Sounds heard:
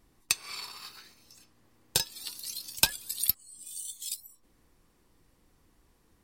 cutlery and silverware, domestic sounds and home sounds